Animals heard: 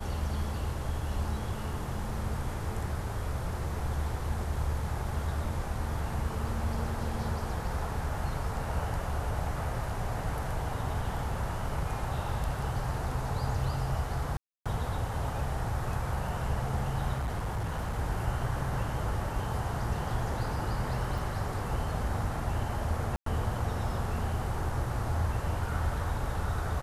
American Goldfinch